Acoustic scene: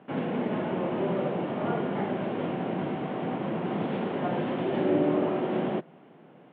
cafe